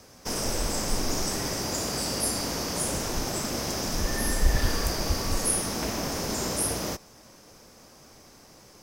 Costa Rica 6 Jungle Birds Insects
summer, hike, birds, central-america, insects, jungle